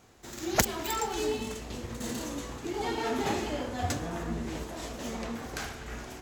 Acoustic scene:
crowded indoor